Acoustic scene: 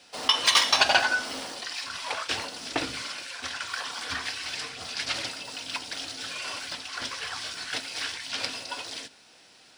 kitchen